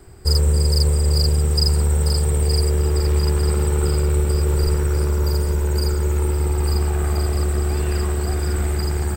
soundscapes at hammerklavier's neighborhood